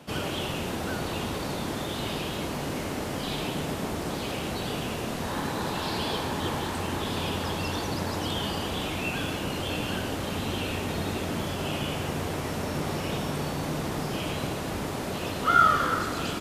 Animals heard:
American Crow, Black-throated Green Warbler, Chestnut-sided Warbler, Red-eyed Vireo, Scarlet Tanager, Veery, Yellow-bellied Sapsucker